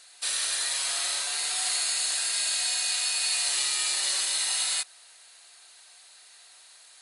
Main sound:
power saw